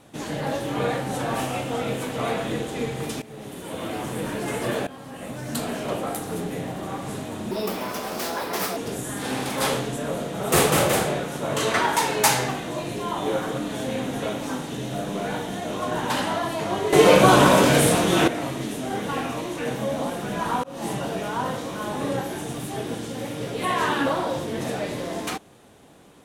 Ambience Coffee Shop 1
ambience, atmos, atmosphere, coffee, general-noise, shop